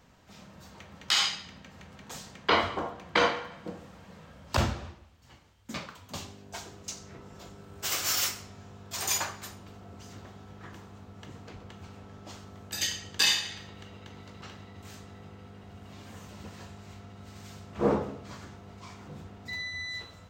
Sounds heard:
cutlery dishes, microwave